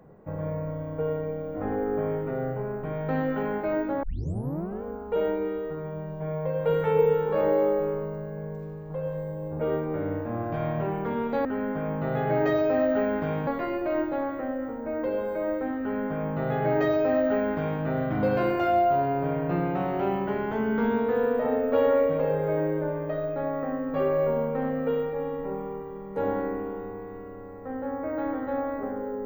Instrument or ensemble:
solo piano